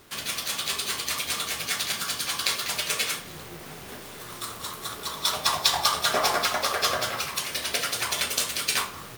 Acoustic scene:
restroom